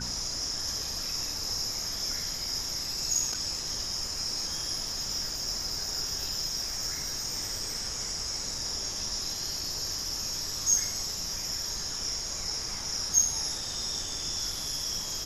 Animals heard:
Chestnut-winged Foliage-gleaner, unidentified bird